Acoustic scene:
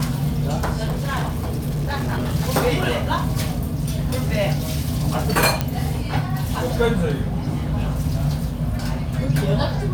crowded indoor